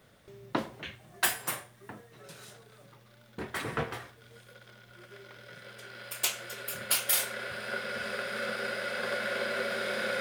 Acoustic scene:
kitchen